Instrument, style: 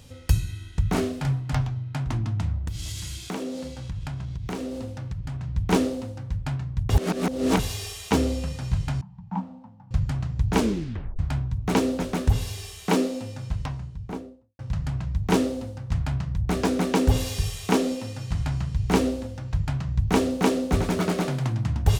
drum kit, rock